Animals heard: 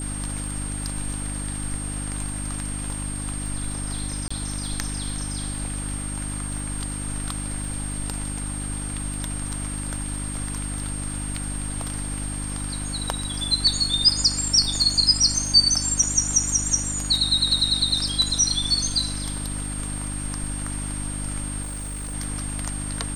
Ovenbird, Winter Wren